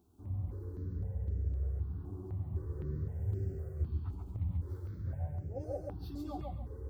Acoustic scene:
car